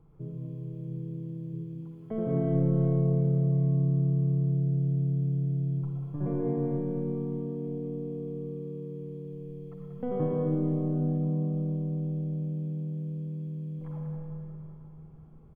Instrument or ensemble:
electric guitar